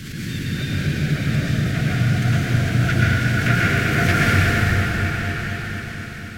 Porth Oer sand squeaking underfoot
A field recording of sand squeaking underfoot at Porth Oer (Whistling Sands) beach on the Llyn peninsula North Wales. Zoom H2 front on-board mics.
sand, xy, field-recording, squeaking, walking, singing-sand, stereo, beach